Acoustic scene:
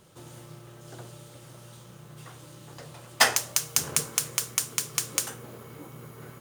kitchen